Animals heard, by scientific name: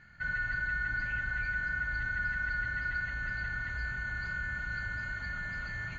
Quesada gigas